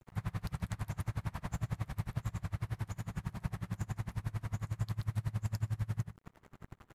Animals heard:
Northern Cardinal